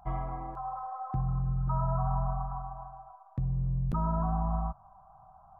west dreaming
a kind of western slash modern loop you can use it with whatever you want to use it for. made with splash